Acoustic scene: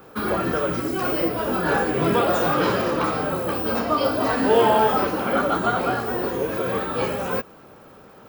crowded indoor